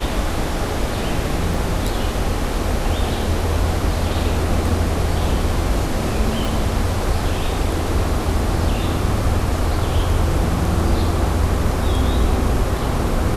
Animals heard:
Red-eyed Vireo